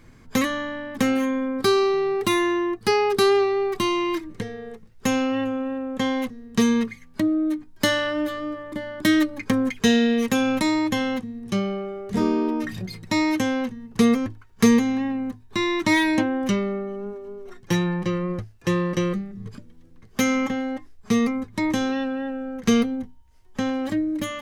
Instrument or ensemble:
acoustic guitar